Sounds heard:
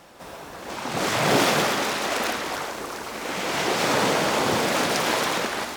waves and surf, ocean, water